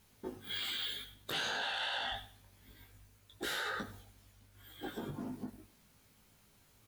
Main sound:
sigh